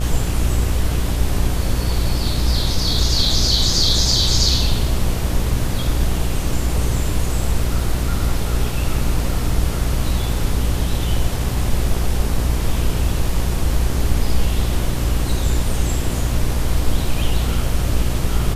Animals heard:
American Crow, Blackburnian Warbler, Ovenbird, Red-eyed Vireo